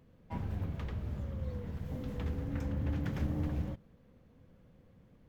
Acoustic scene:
bus